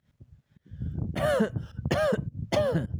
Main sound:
cough